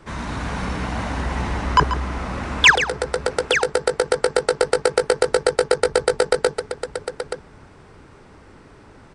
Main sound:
beep or bleep